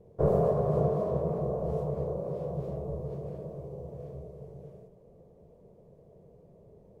Recorded by striking a hammer against the soundboard of an 1800's upright Brazilian rosewood piano. It was a beautiful piano, but unfortunately beyond repair and too heavy to move. Recorded this on a simple MXL 3000 mic during the process of dismantling it.
Acoustic, creepy, drama, dramatic, Echo, Eerie, haunted, haunting, hollow, Natural, phantom, Reverb, scary, spooky, terror